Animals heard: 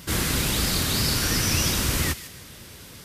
Northern Cardinal, Northern Parula